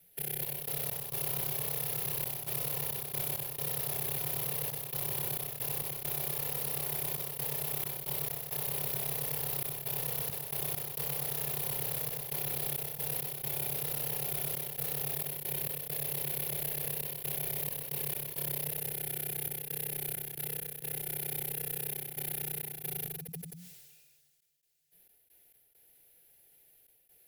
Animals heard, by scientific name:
Bradyporus dasypus